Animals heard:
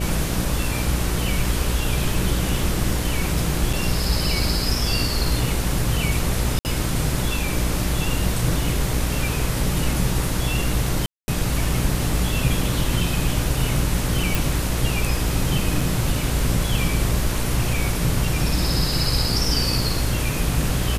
American Robin, Orange-crowned Warbler